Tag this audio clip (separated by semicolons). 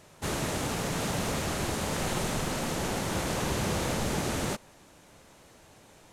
coast; heavy; ocean; shore; wave; waves